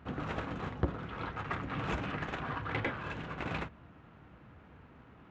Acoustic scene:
kitchen